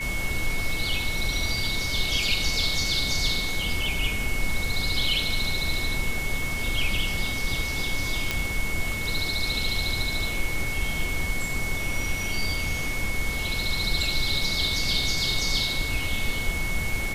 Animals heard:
Black-throated Green Warbler, Dark-eyed Junco, Ovenbird, Red-eyed Vireo